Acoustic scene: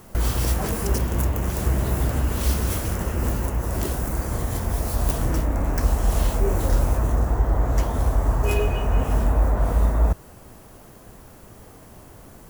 residential area